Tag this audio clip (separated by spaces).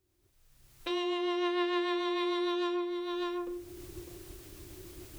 good-sounds neumann-U87 violin